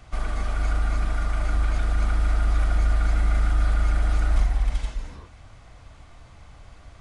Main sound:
car